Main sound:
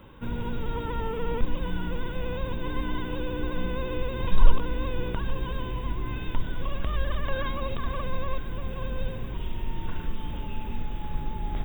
mosquito